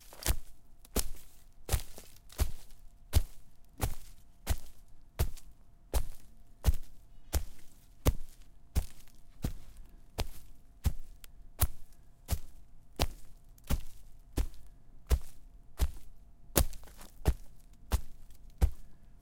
Stomping through the forest. Breaking snapping twigs. rustling leaves